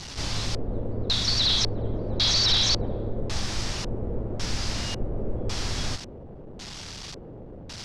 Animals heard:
Hermit Thrush, Ovenbird